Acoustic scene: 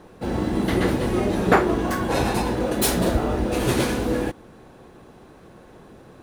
cafe